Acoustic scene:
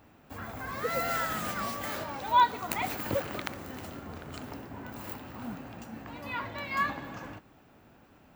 residential area